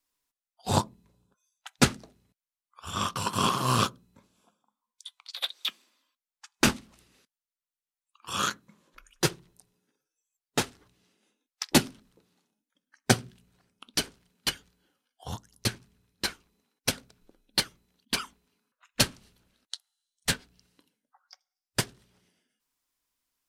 Several spitting noises recorded with the aim of getting a realistic sound and nothing besides spitting. I actually spit (not dry spitting) into a plastic bag. The impact on the plastic bag can be heard, but it isn't too bad. The first half is P-spitting and the second half is T-spitting (shape mouth is held in). A little bit of horking and squishing as well. Recorded with a Shure SM58 in a treated room.
gross, hork, saliva, spit, spitting